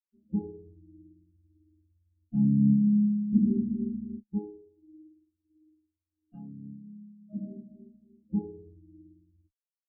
a gentle loopable acoustic guitar riff. Guitar only or with 4 bit pad or lsd waves for your enjoyment! As always you can use the whole riff or any part of it to do with as you please.